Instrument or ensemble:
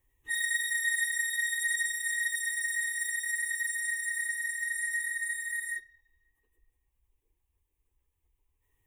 accordion